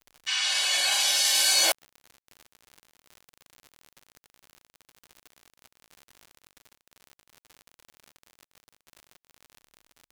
Rev Cymb 25
Reverse Cymbals
Digital Zero